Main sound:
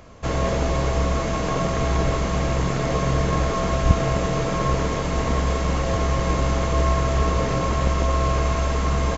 fan